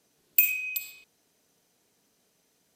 AE86 Speed Chime (good quality)
AE86 Speed Chime in good quality. Some audios was taken from internet and mixed together with mines since this is how the real chime sounds on my car.